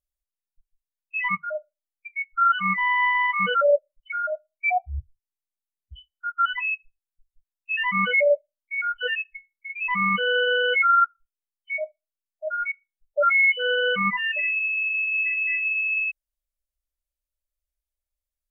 Processed this sound:
using the old noise removal algorithm from Audacity version 1.2.6 at pretty mild settings.
Undeniable alien communication :)